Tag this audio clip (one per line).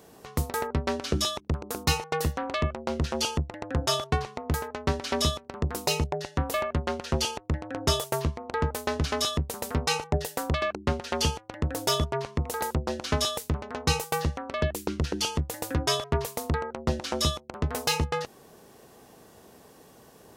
loop
beat
rhythm
polyrhythm
synth
modular
drum
electronic
synthesizer